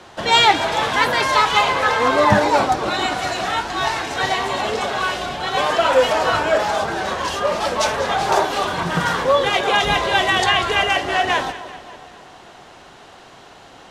crowd int medium busy Haitian man on megaphone
busy, crowd, int, medium, megaphone